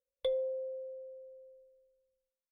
Kalimba thumb piano - middle C note